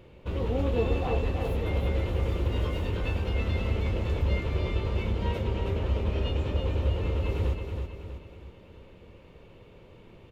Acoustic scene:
bus